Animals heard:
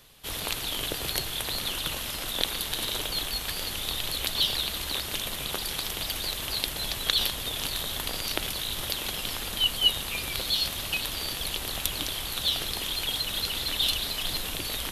Eurasian Skylark, Hawaii Amakihi